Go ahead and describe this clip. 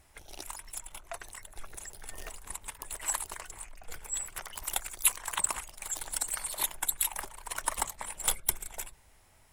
Critters creeping
Various layers of things scraping to create a visceral sound bed that evokes creepy crawly things. Created using various wire brushes slowly scraping against different surfaces.
animals, bugs, crawling, creature, creepy, cringe, disgusting, haunted, horror, insects, monster, scary, swarm, terror, uncomforable, visceral